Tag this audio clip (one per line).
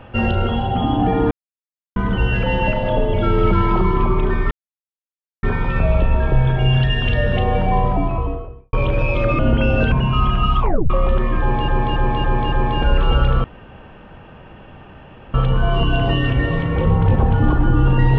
ADPP
ambient
atmosphere
atonal
background
creepy
dark
drama
electronic
experimental
haunted
horror
music
noise
scary
science-fiction
sci-fi
sinister
spooky
suspense
thriller
weird